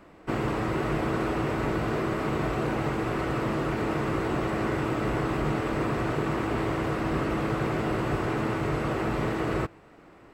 RYOBI Fan
The sound effect of the RYOBI P3320 fan at high speed.
Recorded using my MacBook Pro Microphone!
Sound ID is: 593898